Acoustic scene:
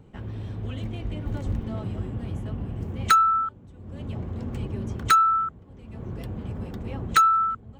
car